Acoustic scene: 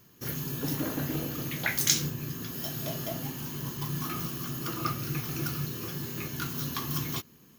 restroom